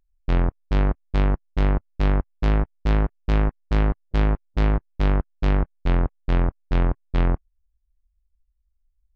Tr4cker trance bass 2
bmp, hard, 150, now, 2, arp, hardtrance, beat, bass, trance